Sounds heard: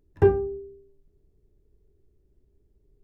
bowed string instrument, musical instrument, music